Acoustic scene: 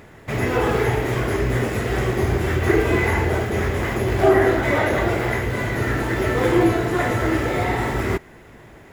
crowded indoor